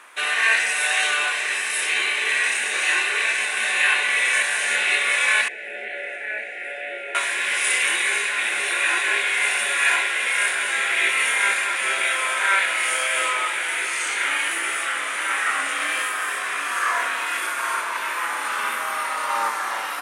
sample to the psychedelic and experimental music.
AmbientPsychedelic, ExperimentalDark, Noise